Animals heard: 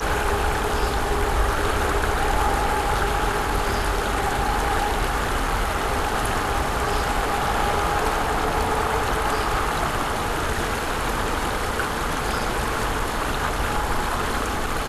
American Woodcock